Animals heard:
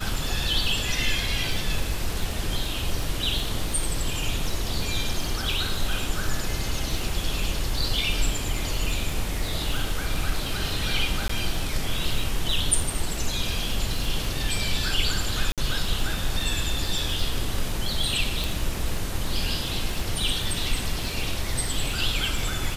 American Crow, Blue Jay, Chipping Sparrow, Ovenbird, Red-eyed Vireo, Rose-breasted Grosbeak, Unknown